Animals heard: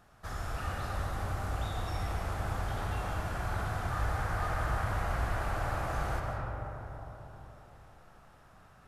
American Crow, Gray Catbird